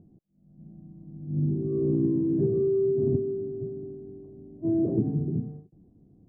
Two short burst of feedback with a third descending out. This sample was generated with a Gibson SG and a VOX AC-30 amplifier. It was recorded using two microphones (a Shure SM-58 and an AKG), one positioned directly in front of the left speaker and the other in front of the right. A substantial amount of bleed was inevitable!